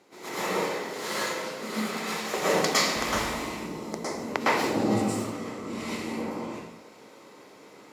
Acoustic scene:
elevator